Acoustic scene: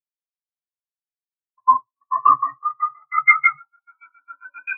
kitchen